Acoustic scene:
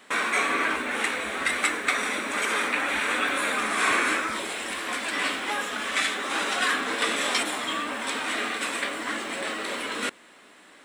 restaurant